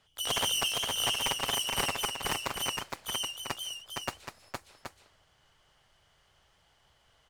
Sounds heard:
fireworks, explosion